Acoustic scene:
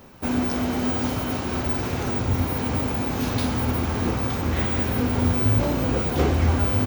cafe